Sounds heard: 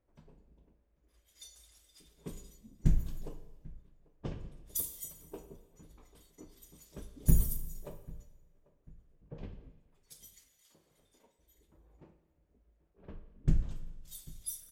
door open close, keychain